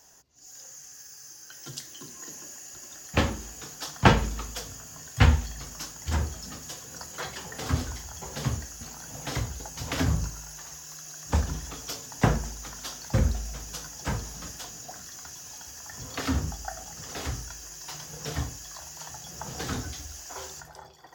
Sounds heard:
running water, wardrobe drawer open close